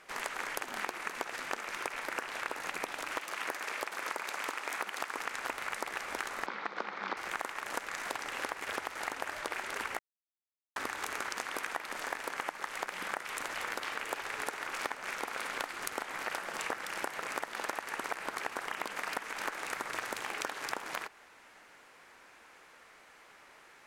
R4 00381 FR Applause
Applause recorded in a medium sized theatre hall located in Nanterre (suburb of Paris, France). At the end of the file, applause stop and people start to leave the hall while chatting.
Recorded in December 2022 with a Centrance MixerFace R4R and PivoMic PM1 in AB position.
Fade in/out applied in Audacity.
indoor, hall, clap, auditorium, cheer, hand-clapping, atmosphere, ambience, people, field-recording, hands, Nanterre, wide, show, cheering, crowd, theatre, audience, medium-sized-room, large, claps, enthusiastic, voices, applause, applauding, concert, France, applaud, clapping